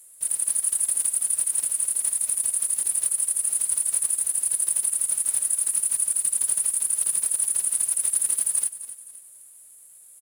Grasshopper "singing" or chirping on an open field north of Cologne, Germany. Typical summer sound. Vivanco EM35 on parabolic dish with preamp into Marantz PMD 671. Background traffic humming filtered.